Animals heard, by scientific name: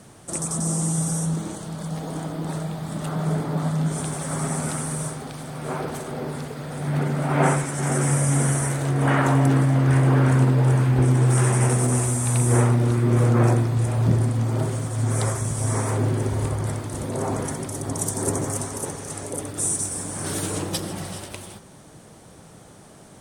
Pauropsalta mneme